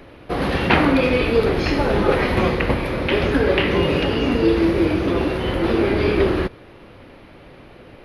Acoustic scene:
subway station